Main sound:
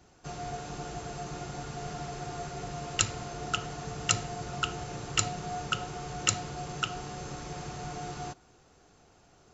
valve